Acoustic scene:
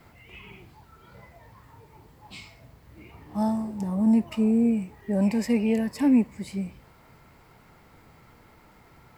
park